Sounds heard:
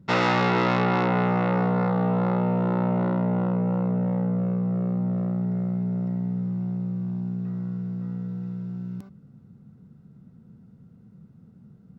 guitar, plucked string instrument, musical instrument, music